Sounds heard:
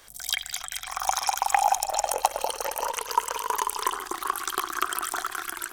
fill (with liquid), trickle and dribble, liquid, pour